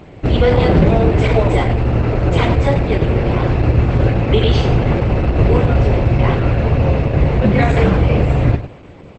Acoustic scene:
subway